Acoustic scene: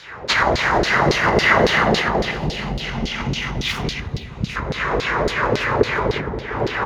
residential area